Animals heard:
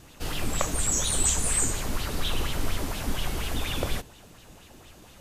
Blackburnian Warbler, Red-eyed Vireo